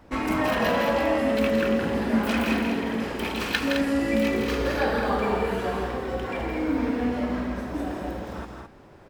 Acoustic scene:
cafe